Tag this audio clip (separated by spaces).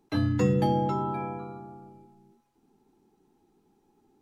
detective horror horror-effects horror-fx reasoning Suspicion